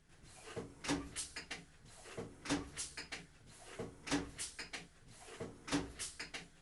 Recording of a 1970's model of a foil ribbon machine, used to create 1st, 2nd, 3rd, place ribbons, etc... Nice untouched mechanized, industrial sound
air, bang, continuum-4, industrial, mechanical, metal, sound-museum, steam